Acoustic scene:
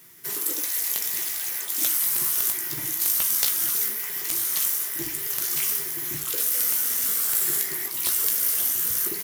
restroom